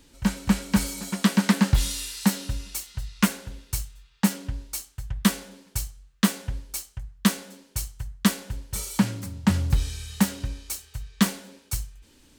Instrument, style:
drum kit, rock